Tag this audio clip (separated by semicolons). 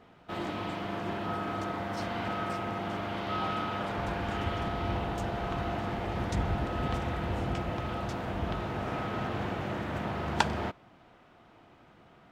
people; ambience; tennis